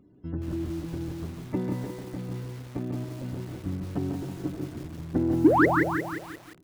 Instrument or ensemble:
acoustic guitar